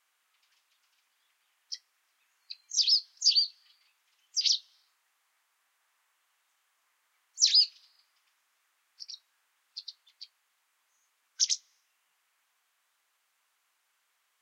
A stereo field-recording of a Pied Wagtail (Motacilla alba).Edited for traffic noise. Rode NT-4 > FEL battery pre-amp > Zoom H2 line in.
bird, field-recording, motacilla-alba, pied-wagtail, stereo, xy